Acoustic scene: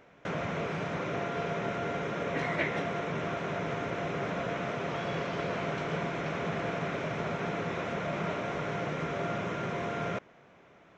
subway